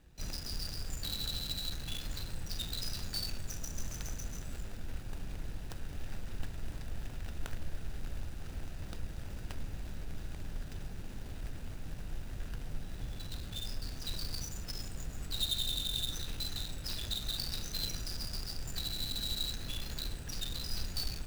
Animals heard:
Winter Wren